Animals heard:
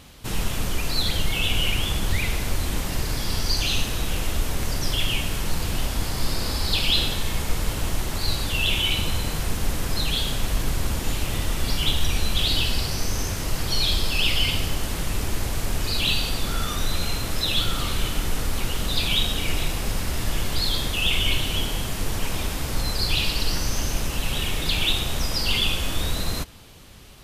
American Crow, Black-throated Blue Warbler, Eastern Wood pewee, Pine Warbler, Red-eyed Vireo, Rose-breasted Grosbeak, Wood Thrush